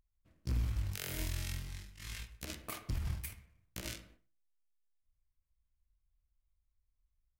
The sound of a stretched drum loop and synth patch recorded together and processed using granular synthesis.